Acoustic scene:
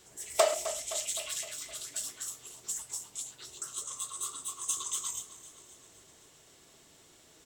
restroom